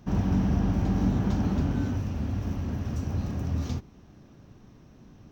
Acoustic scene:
bus